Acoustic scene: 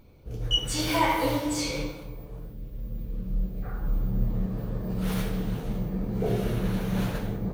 elevator